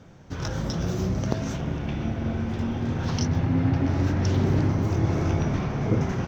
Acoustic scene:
bus